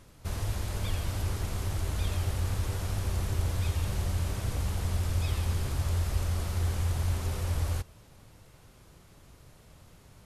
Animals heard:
Yellow-bellied Sapsucker